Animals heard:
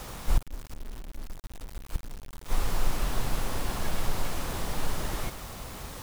Hermit Thrush